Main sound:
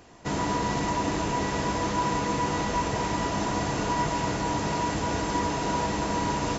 fan